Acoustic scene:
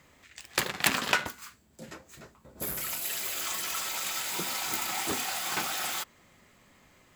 kitchen